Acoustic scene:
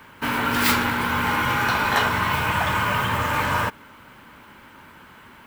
restroom